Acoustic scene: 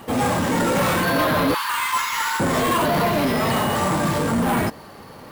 crowded indoor